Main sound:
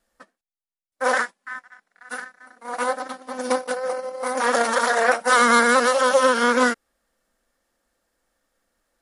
insect buzz